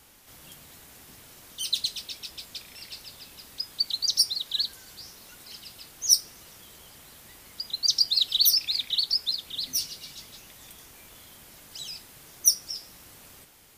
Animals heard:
Red-faced Crombec, Red-headed Weaver, Speckled Mousebird